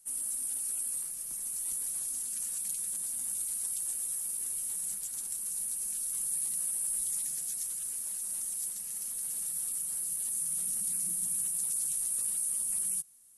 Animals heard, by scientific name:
Platypedia putnami